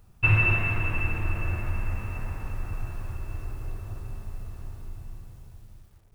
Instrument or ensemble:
grand piano